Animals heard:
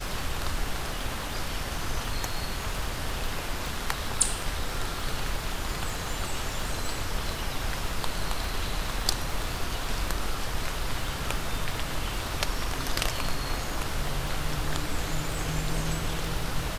Black-throated Green Warbler, Blackburnian Warbler